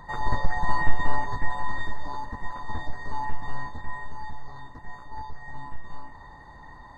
Alien Alarm
This is some ambience sound capture from Serum well the default preset that came with. I resample'd it with some reverb and Lo-FI Delay effect bring the octave down making some sound sort of alien like alarm.
Ambience, Attack, Creature, disc, documentary, dream, dreamlike, Dry, Effect, evil, fantasy, Growl, Hit, Horror, monster, Mystery, Original, psychedelic, Roar, Scary, science, Sci-Fi, Sound, soundscapes, spacious, ufo, vibrating, Zombie